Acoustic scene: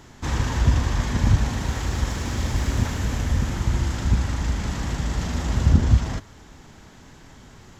street